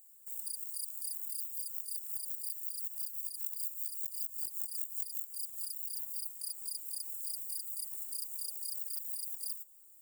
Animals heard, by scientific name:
Pseudochorthippus parallelus